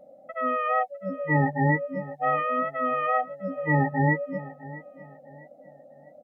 circus freak
This started out as a squeak from a cupboard door and with help from Iris it because this broken down calliope loop from a killer circus.